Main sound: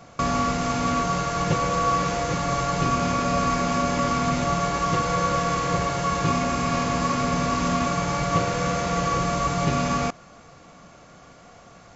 slide rail